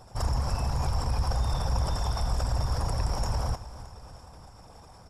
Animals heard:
American Crow, Blue Jay